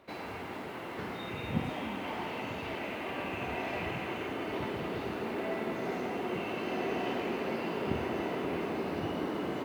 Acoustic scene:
subway station